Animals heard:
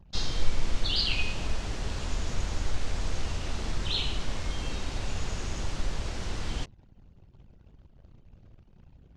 Black-capped Chickadee, Hermit Thrush, Ovenbird, Red-eyed Vireo